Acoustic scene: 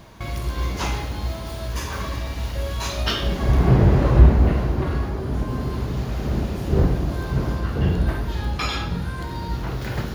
restaurant